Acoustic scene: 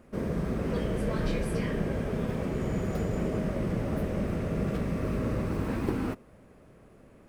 subway